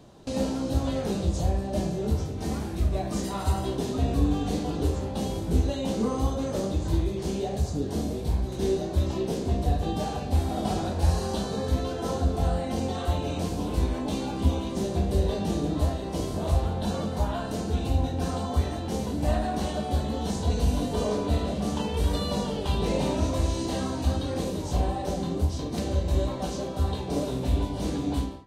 pub Vegas3
Atmosphere in the beer restaurant "Vegas" in the Omsk, West Siberia, Russia.
People drink and chatting and having fun, clinking glasses, dishes...
Musical show starts. Guitar plays "Murka" and vocalist presents the group "Western S" and begins rock'n'roll.
Recorded: 2012-11-16.
AB-stereo
2012, beer, beer-restaurant, chat, clinking, clinking-glasses, dishes, drink, drunk, fun, glass, guitar, music, noise, Omsk, people, pub, restaurant, rock-n-roll, Russia, song, Vegas, West-Siberia